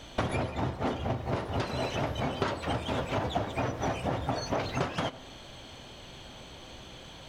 Kivimurskaamo, kivilouhos / Quarry, crushing plant, crusher, breaker, big jaws crushing, pounding rocks
Murskaimen isot leuat lonksottavat ja murskaavat kiviä.
Paikka/Place: Suomi / Finland
Aika/Date: 24.05.1967
Tehosteet, Field-Recording, Pound, Soundfx, Crusher, Suomi, Yleisradio, Murskata, Stones, Crush, Jaws, Leuat, Kivet, Kivi, Yle, Crushing-plant, Stone, Kivimurskaamo, Finnish-Broadcasting-Company, Finland, Breaker, Rocks, Rock, Murskain, Lonksottaa, Jauhaa, Kivilouhos, Quarry